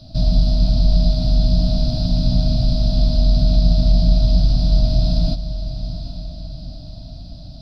Electricity generator loop
a looped recording of an electric junction box at the end of the street - it sounds similar to the noise i would expect to hear in an electricity substation or power plant.